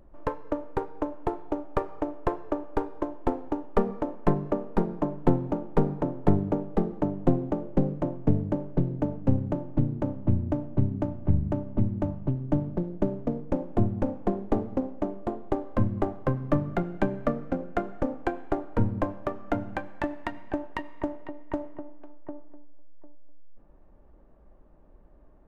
plucked harp
harp, stringed, plucked-harp, electronic